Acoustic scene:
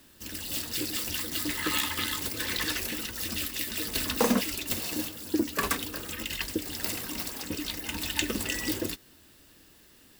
kitchen